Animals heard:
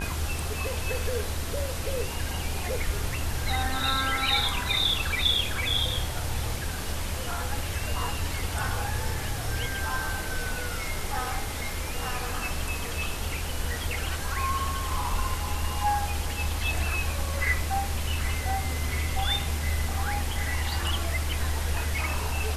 Sulphur-breasted Bushshrike, White-browed Robin-Chat